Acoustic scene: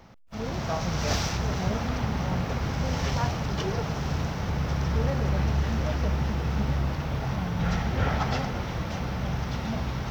residential area